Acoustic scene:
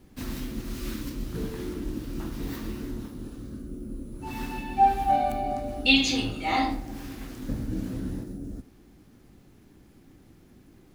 elevator